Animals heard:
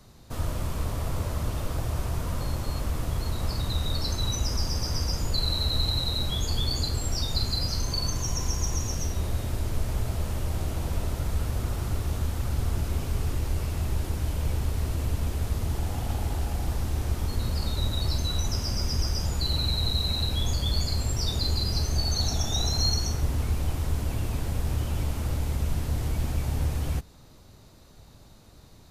Black-throated Green Warbler, Eastern Wood pewee, Hairy Woodpecker, Winter Wren